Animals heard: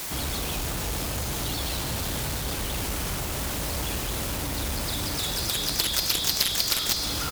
American Crow, Black-capped Chickadee, Brown Creeper, Ovenbird, Red-eyed Vireo